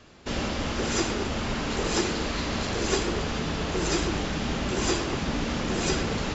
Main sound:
slide rail